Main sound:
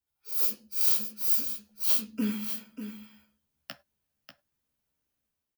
sniff